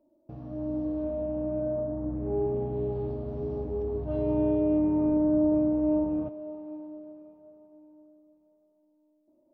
A sample from a song that becomes manipulation by pitch bend